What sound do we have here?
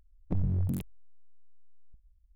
Abstract, Noise, Industrial